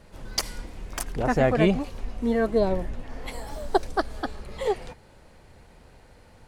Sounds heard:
speech, human voice